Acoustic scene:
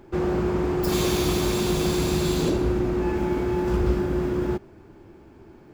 subway